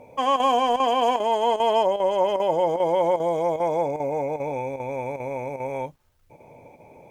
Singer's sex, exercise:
male, scales